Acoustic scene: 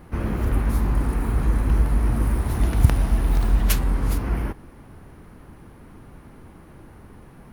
residential area